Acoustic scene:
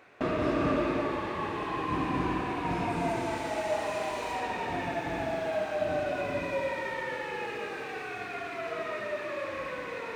subway station